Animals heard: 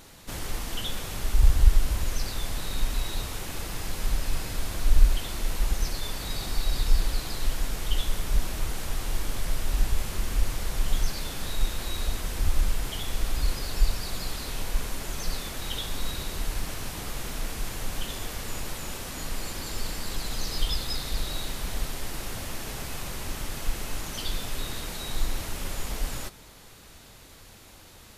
Golden-crowned Kinglet, Mountain Chickadee, Western Tanager, Yellow-rumped Warbler